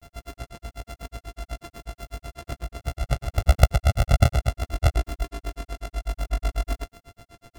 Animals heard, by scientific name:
Tettigonia viridissima